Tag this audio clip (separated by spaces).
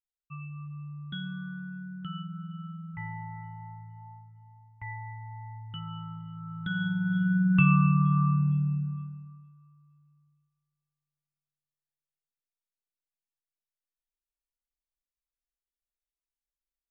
bell bells school ring school-bell ringing